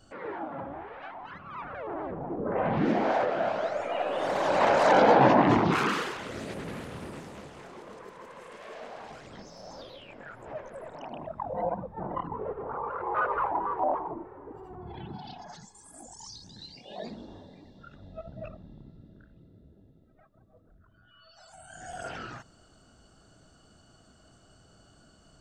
ESERBEZE Granular scape 42
16.This sample is part of the "ESERBEZE Granular scape pack 3" sample pack. 4 minutes of weird granular space ambiance. Space invaders.